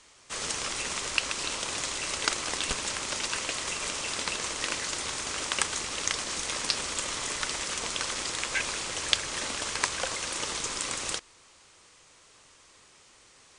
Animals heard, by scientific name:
Boana bischoffi